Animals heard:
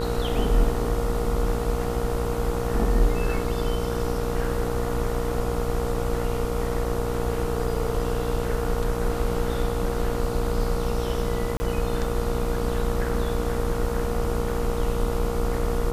Blue-headed Vireo, Hermit Thrush, Northern Parula